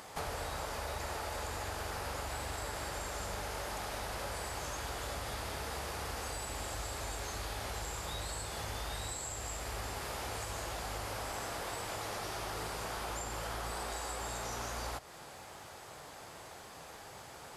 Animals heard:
Black-capped Chickadee, Eastern Wood-Pewee, unidentified bird